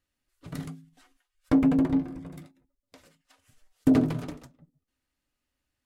jug impacts
Dropping an empty plastic jug on concrete floor.
bottle, bounce, jug, bang, plastic, concrete, drop